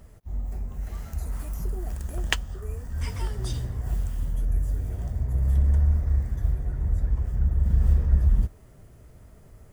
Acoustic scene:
car